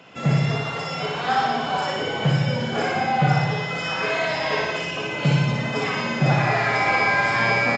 Muay Thai fighter's entrance
Muay Thai fighters entrance and dance with traditional thai music